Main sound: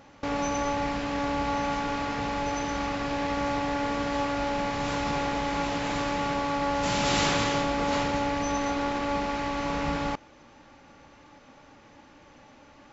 fan